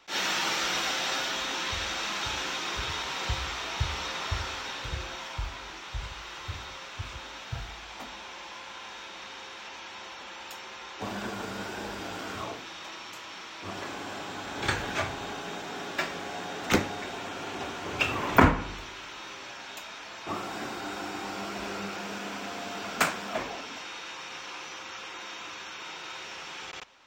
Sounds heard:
coffee machine, footsteps, vacuum cleaner, wardrobe drawer open close